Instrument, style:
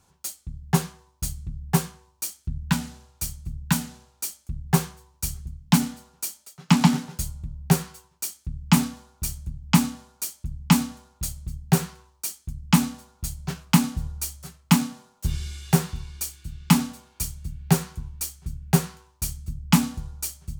drum kit, rock